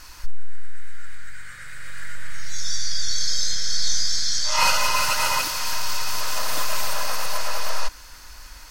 abused sphere
Soundscape created with Yuroun's Sphere enemble, in Reaktor, using his Abused piano sample map.
Ambient, Drone, Horror, Synth